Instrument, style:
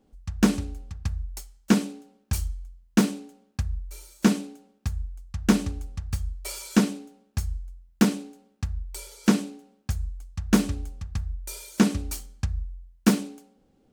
drum kit, funk